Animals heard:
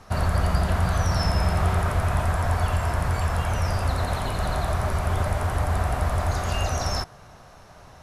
Red-winged Blackbird, Song Sparrow, Swamp Sparrow